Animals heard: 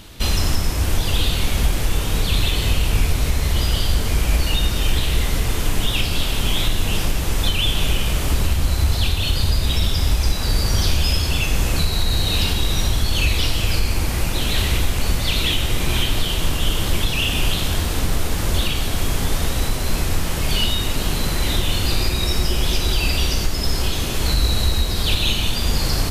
Eastern Wood pewee, Red-eyed Vireo, Scarlet Tanager, Winter Wren